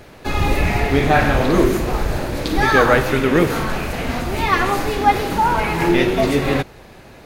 Stereo binaural recording, walking through a mall. Lots of chattering from the surrounding crowd.
crowd, murmur, stereo, binaural